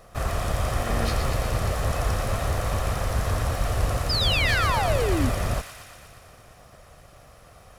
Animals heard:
Red-winged Blackbird